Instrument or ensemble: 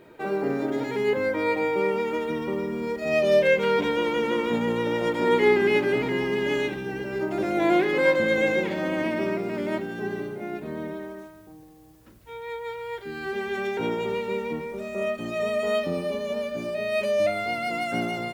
accompanied violin